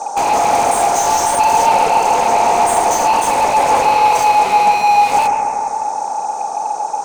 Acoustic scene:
subway